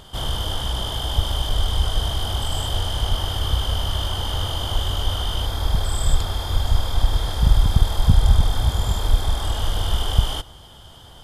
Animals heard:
Cedar Waxwing